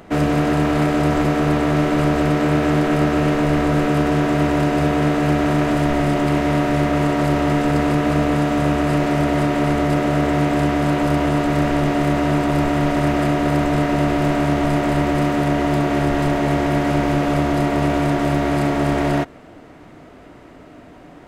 Speedboat Outboard Motors, Tidore, Indonesia
Twin Yamaha outboard motors roar on the public speedboat from Pulau Tidore to Ternate, Spice Islands, Indonesia
diesel, harbor, shaft, tropical, engine, boat, Asia, transportation, rpm, propeller, Ternate, speedboat, ferry, ocean, ship, Yamaha, carrier, vessel, twin, port, field-recording, speed, Tidore, outboard